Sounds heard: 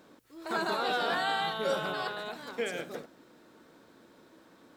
laughter, human voice